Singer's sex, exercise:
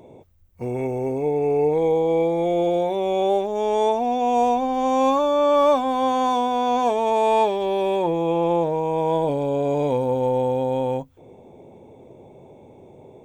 male, scales